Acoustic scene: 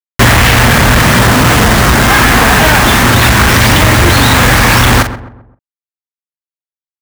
residential area